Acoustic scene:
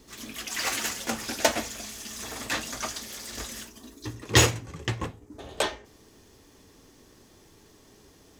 kitchen